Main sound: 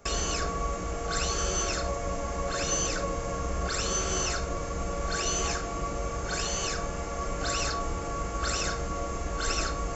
slide rail